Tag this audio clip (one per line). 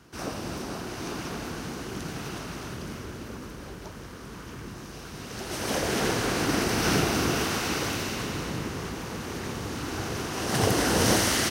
beach
splash
seashore
ocean
stereo
loop
waves
water
field-recording
sea
Point-Reyes